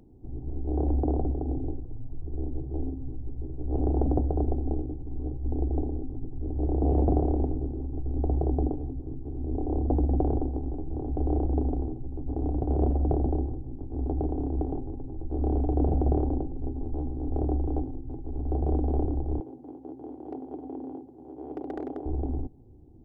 (GF) Grounding wire resonating in the wind, dramatic
Geofon was loosely attached to the grounding wire of a powerline post. The hum and noise comes from the intense wind that plays it in an oscillating manner.
Recorded on a MixPre6.
contact, geofon, noise, rumble, wind